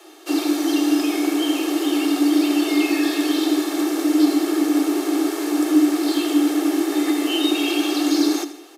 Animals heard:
Black-throated Green Warbler, Ovenbird, Red-eyed Vireo, Rose-breasted Grosbeak, Scarlet Tanager, Wood Thrush